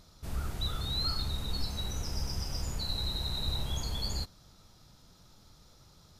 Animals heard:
American Crow, Eastern Wood pewee, Winter Wren